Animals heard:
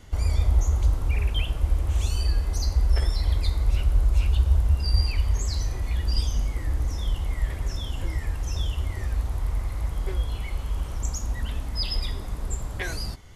Gray Catbird, Northern Cardinal